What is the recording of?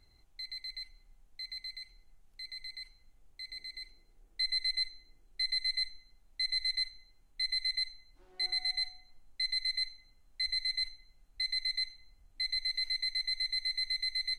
Sound taken from an old alarm clock.